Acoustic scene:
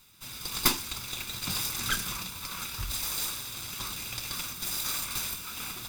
kitchen